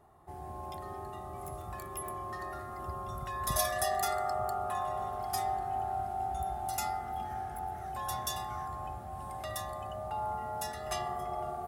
Recorded in my meditation garden at The White Lotus Lounge.
Completely FREE!
Nature, Meditation, Windchimes, Ambience, Relaxing